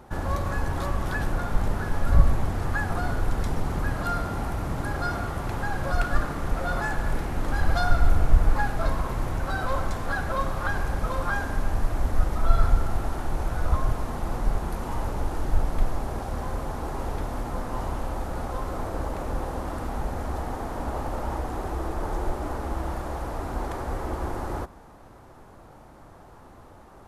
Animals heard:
Canada Goose